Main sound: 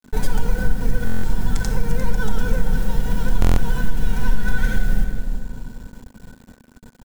mosquito